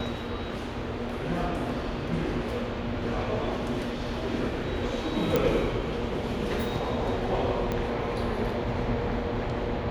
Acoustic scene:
subway station